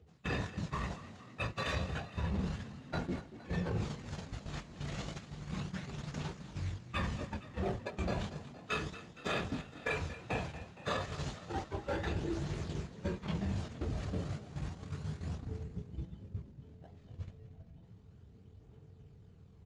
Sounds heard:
cutlery dishes, phone ringing, running water